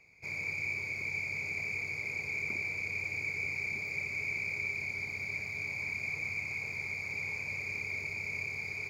CFv1 track21
The crickets you can not miss-- but if you listen carefully, you will hear Fin whales blowing in the background.
crickets, whales, baja-california-sur, bahia-san-nicolas